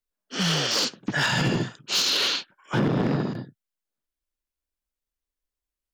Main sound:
sniff